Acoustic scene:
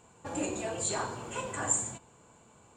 subway station